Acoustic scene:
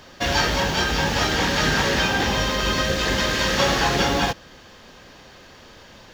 park